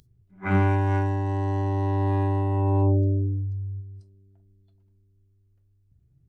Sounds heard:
bowed string instrument, musical instrument, music